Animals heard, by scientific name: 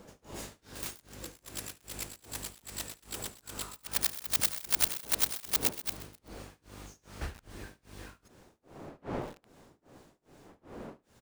Pholidoptera stankoi